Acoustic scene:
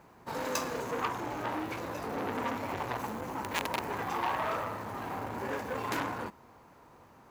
cafe